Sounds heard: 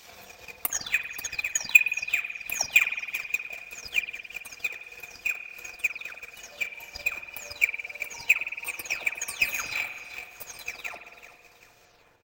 bell ringing, cutlery dishes, running water